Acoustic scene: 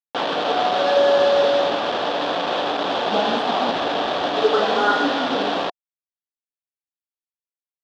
subway station